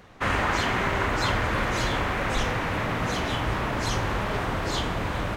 city square calm distant traffic birds Marseille, France MS
birds, calm, city, distant, France, Marseille, MS, square, traffic